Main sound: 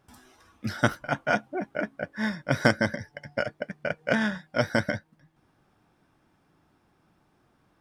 laughter